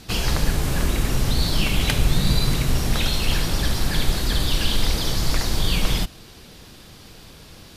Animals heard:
Chestnut-sided Warbler, Hermit Thrush, Ovenbird, Pine Warbler, Red-eyed Vireo